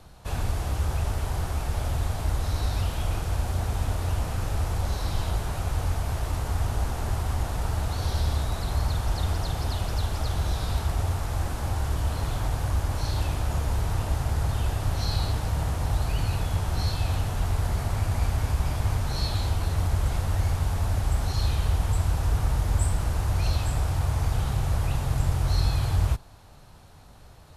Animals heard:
Gray Catbird, Ovenbird, unidentified bird